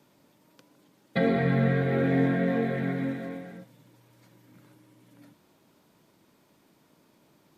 Mac Start Up
The reboot/start-up sound of an iMac (27 inch, late 2012 model) desktop. Sound was recorded on an iPhone 5s.
electronic, iMac, desktop, power-up, digital, boot-up, Mac, noise, field-recording, reboot, Apple, computer